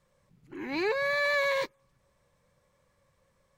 Monster Call 1
call, creature, fantasy, monster, monster-call